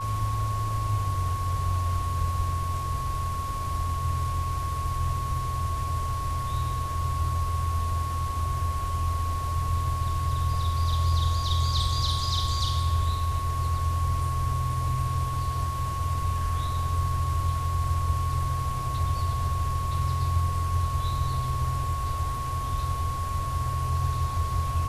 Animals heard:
Ovenbird